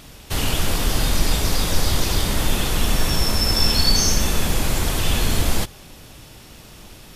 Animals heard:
Black-throated Green Warbler, Ovenbird, Red-eyed Vireo